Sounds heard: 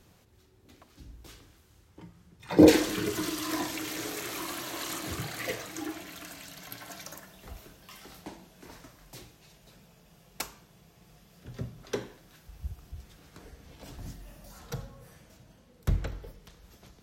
door open close, footsteps, light switch, toilet flushing